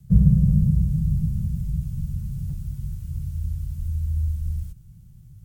Upright Piano Noise 05 [RAW]
Some raw and dirty random samples of a small, out of tune Yamaha Pianino (upright piano) at a friends flat.
There's noise of my laptop and there even might be some traffic noise in the background.
Also no string scratching etc. in this pack.
Nevertheless I thought it might be better to share the samples, than to have them just rot on a drive.
I suggest throwing them into your software or hardware sampler of choice, manipulate them and listen what you come up with.
Cut in ocenaudio.
No noise-reduction or other processing has been applied.
Enjoy ;-)
recording, noise